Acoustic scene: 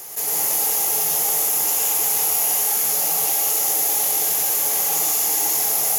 restroom